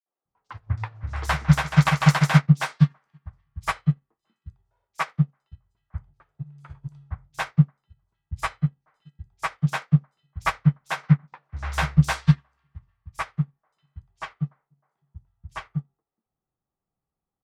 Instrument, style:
drum kit, latin